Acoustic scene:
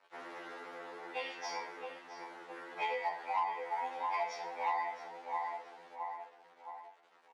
elevator